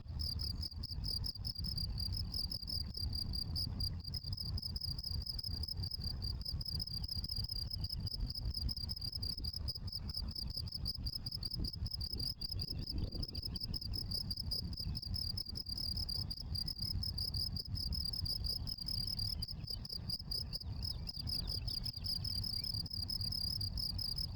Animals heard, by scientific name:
Gryllus campestris